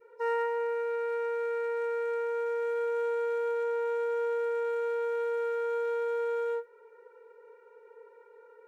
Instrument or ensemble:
flute